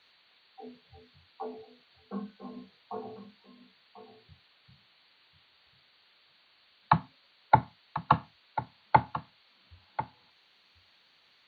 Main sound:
cough